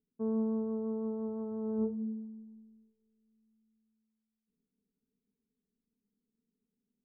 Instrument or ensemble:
contrabass